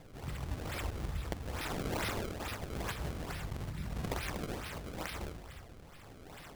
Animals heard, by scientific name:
Atrapsalta fuscata